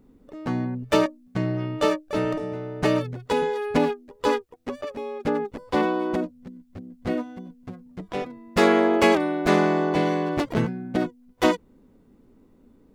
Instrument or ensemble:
acoustic guitar